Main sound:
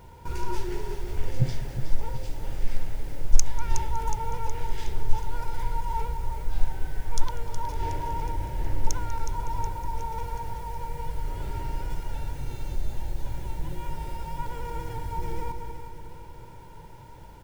mosquito